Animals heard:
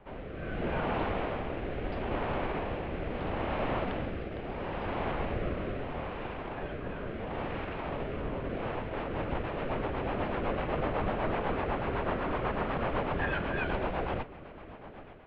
Blue Jay, Yellow-rumped Warbler